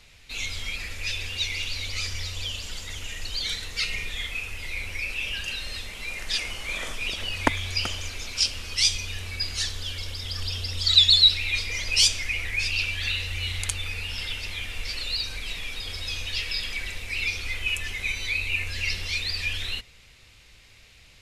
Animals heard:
Apapane, Hawaii Akepa, Hawaii Amakihi, Hawaii Creeper, Iiwi, Red-billed Leiothrix, Warbling White-eye